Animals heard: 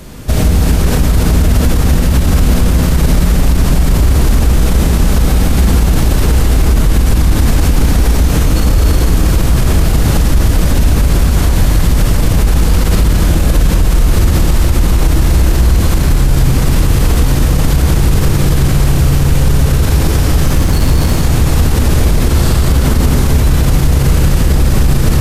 Black-throated Green Warbler